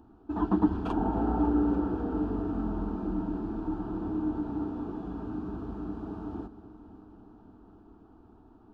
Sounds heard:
motor vehicle (road), engine, vehicle